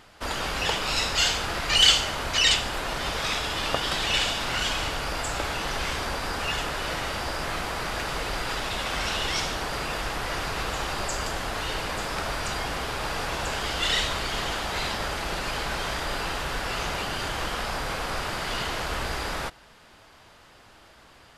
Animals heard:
Crimson-fronted Parakeet, Rufous-capped Warbler